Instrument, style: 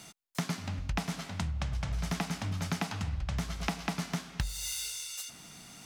drum kit, soul